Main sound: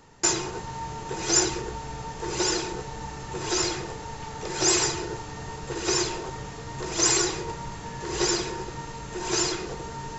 slide rail